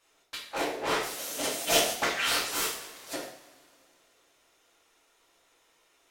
an angry synthesized dog and cat going at it.
TwEak the Mods